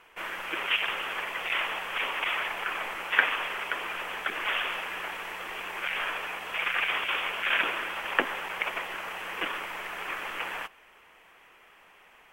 field-recording2
Recorded on Samsung phone in front of a construction site. Using phone only and then recorded with magnetic pickup into cool edit and mastered.
test, field-recording, lofi, cell, phone